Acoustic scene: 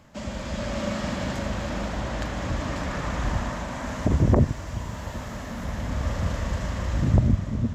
street